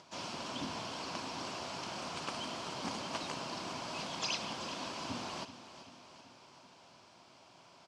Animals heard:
White-browed Sparrow-Weaver